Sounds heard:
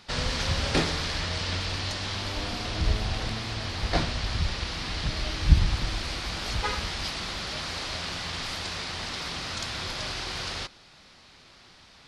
rain, water